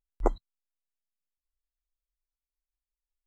stone footstep 5
Footsteps on stone recorded with a Zoom Recorder
footsteps, field-recording, walking, steps, walk, step, stone, feet, foot, footstep